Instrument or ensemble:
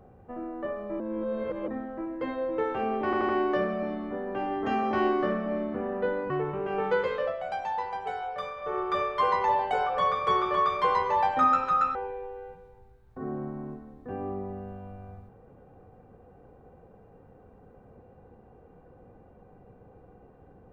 solo piano